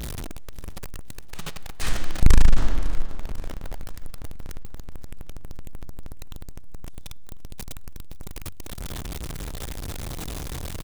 Recorder: Fostex FR-2
Mic(s): 2x Audix SCX-1 O (Omni)
Mic Position(s): about 15cm from L/R walls of a 1.5m wide, but long hallway; 2m away from door; about 1.5m height; 'outside'
Post-processing: None
Free text:
This is a 'blooper' section of the other recordings from the package;
While my colleague and I were recording the door, which is within a hallway of a shared living house, another inhabitant needed to go through;
I cut away the foot steps, but left the closing of the door, which is in fact the sound of two doors (The second is about 10 meters away).
The long hallway has several of these doors, and going through them sequentially sooner or later ends up in two of these automatic doors closing simultaneously.
Also see other recording setups of same door within package.
door, metal